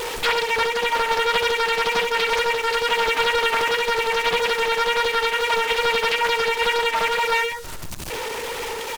violin tremolo A#3
tremolo, violin